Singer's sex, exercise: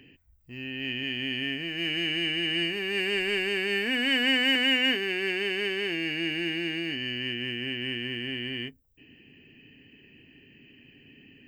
male, arpeggios